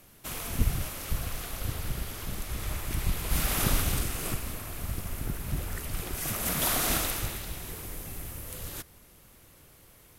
Evening beach sounds
7 minutes of beach sounds in Oroklini, an area of the city Larnaca in Cyprus.
The recording took place on the 23rd of June 2020 at about 9 o'clock in the evening.
Unfortunately, there was some wind around, but I hope it's not disturbing to the ears.
Recorded with a nokia 6.1 smart phone.
sea, Cyprus, Mediterranean, evening, Larnaca, field-recording, waves, Oroklini, beach